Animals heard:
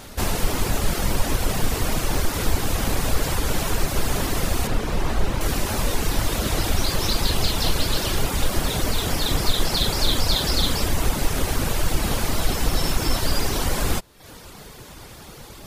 Black-throated Green Warbler, Northern Waterthrush, Ovenbird